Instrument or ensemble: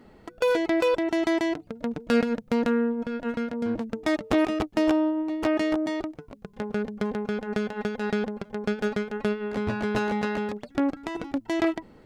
acoustic guitar